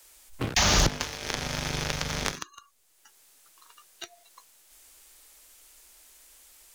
Sound of a video starting to play in a VHS player. Good static sounds.
Recorded out of the VHS player into my laptop using an RCA cable.